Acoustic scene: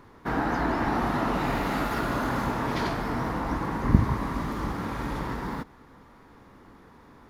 residential area